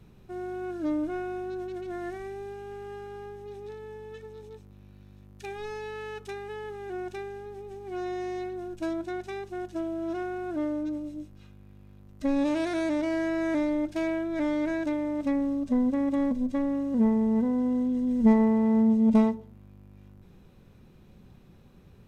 Teak saxophone sounds like Duduk
Ethnic teak wooden saxophone. Sounds like Duduk.
ethno, sax, bamboo, Duduk, saxophone, wooden